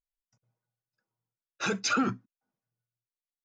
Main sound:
sneeze